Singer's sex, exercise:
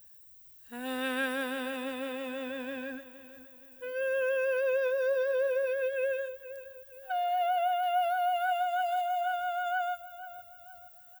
female, long tones